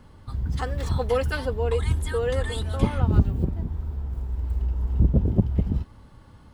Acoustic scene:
car